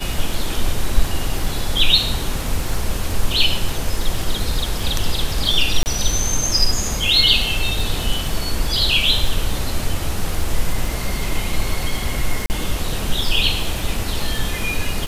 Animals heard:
Black-throated Green Warbler, Eastern Wood pewee, Hairy Woodpecker, Hermit Thrush, Ovenbird, Red-eyed Vireo